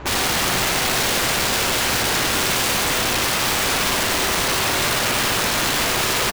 Noise at Novosibirsk center. Recorded in the city square in the center of Novosibirsk. Sound of car klaxon.
Recorded: 2013-11-20
XY-stereo.
Recorder: Tascam DR-40
ambiance, ambience, ambient, atmosphere, car-klaxon, city, field-recording, noise, people, rumble, soundscape, street, town